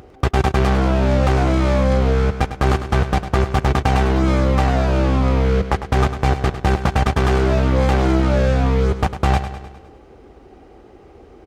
Bass loops for LuSH-101
J-Lee, beat, EDM, percussion, snare, tight, oneshot, compressed, sample, drum, kick, bassdrum, drums, Dance, 4x4-Records, hit